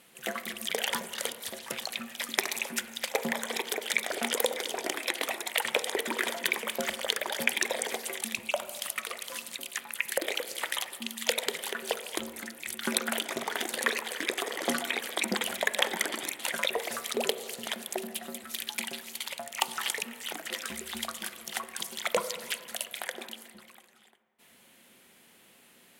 Fast, Low Frequency Dropping Water
Single Small Fountain Recorded with Zoom H4
gurgle, gurgling, ambient, relaxing, shallow, creek, stream, water, babbling, flow, liquid, splash, drip, bubbling, brook, meditation, field-recording, nature, flowing, waterfall, meditative, relaxation, trickle, river